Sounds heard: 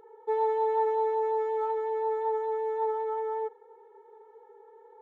wind instrument and woodwind instrument, musical instrument, music